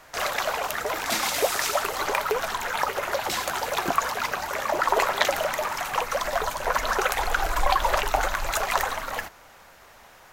Field recording at Chemre Village, Ladakh, India. Recorded by Sony PCM-D1.